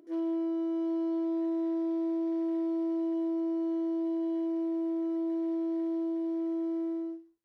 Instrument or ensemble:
tenor saxophone